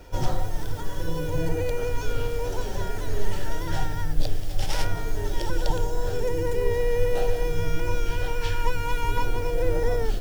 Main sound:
mosquito